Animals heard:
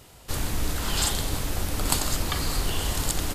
Red-eyed Vireo